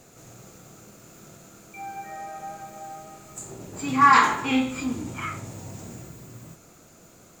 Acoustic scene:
elevator